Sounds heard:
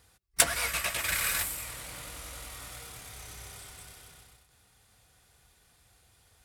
engine, car, motor vehicle (road), vehicle